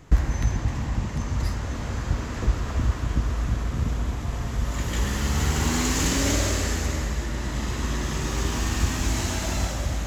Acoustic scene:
street